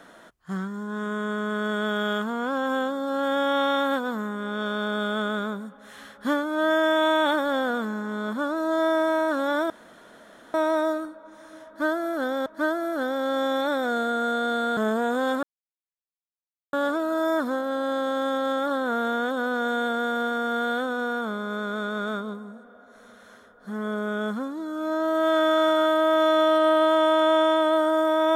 Woman Vocal Gladiator Type
woman, vocal, gladiator, vocalize